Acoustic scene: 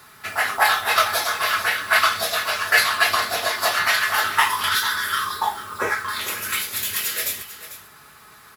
restroom